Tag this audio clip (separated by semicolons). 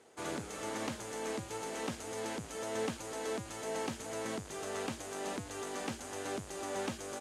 analog; arturia; chip; chiptune; dance; digital; edm; electro; electronic; experiemental; glitch; hardware; house; korg; live; lofi; loop; novation; synth; synthwave; techno; trance